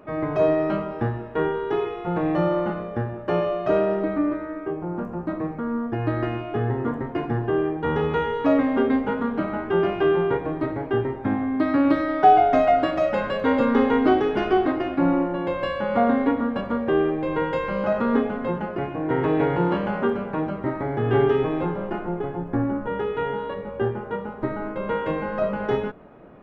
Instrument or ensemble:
solo piano